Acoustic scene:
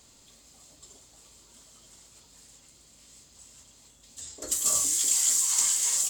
kitchen